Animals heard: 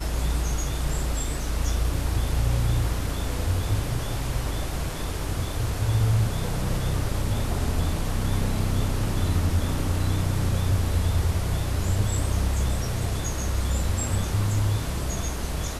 Chestnut-capped Brushfinch